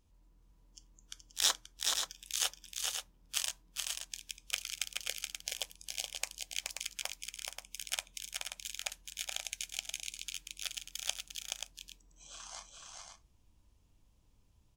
A velcro wallet ripping and rubbing on itself
click, effect, foley, fx, interaction, object, rip, sfx, sound, sound-effect, soundeffect, velcro